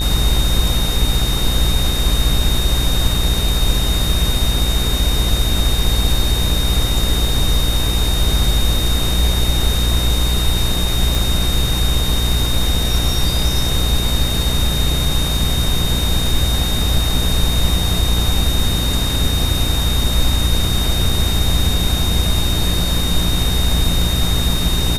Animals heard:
Black-throated Green Warbler